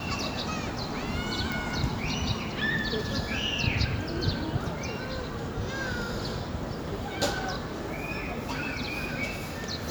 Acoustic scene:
residential area